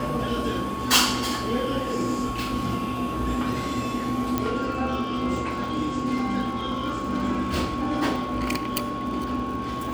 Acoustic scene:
cafe